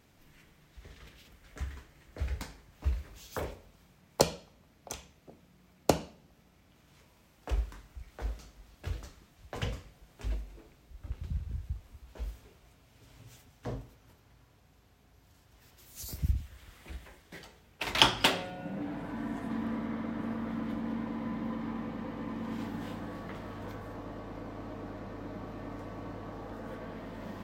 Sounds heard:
footsteps, light switch, microwave